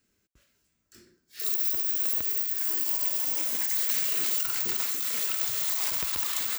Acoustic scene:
restroom